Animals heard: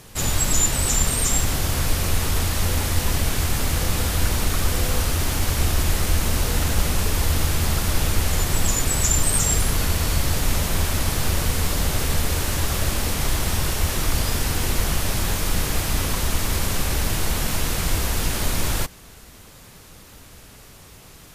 Black-throated Green Warbler, Blackburnian Warbler, Mourning Dove